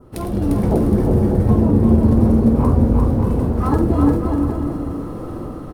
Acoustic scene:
bus